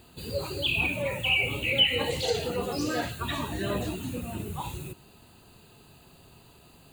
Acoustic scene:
park